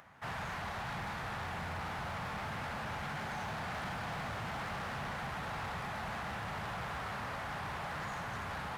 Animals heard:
Black-capped Chickadee